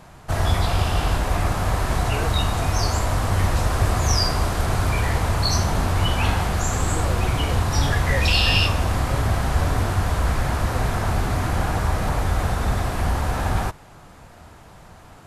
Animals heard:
Gray Catbird, Red-winged Blackbird